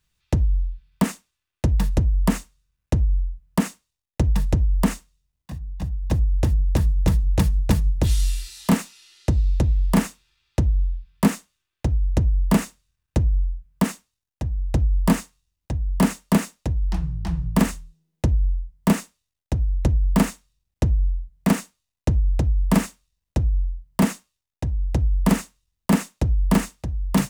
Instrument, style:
drum kit, rock